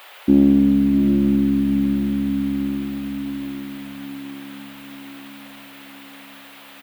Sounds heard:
bass guitar, guitar, plucked string instrument, musical instrument, music